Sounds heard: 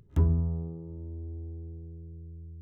bowed string instrument, musical instrument, music